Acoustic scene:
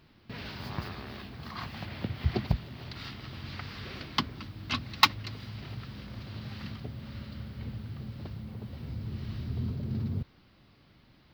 car